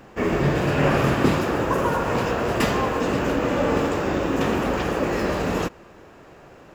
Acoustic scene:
crowded indoor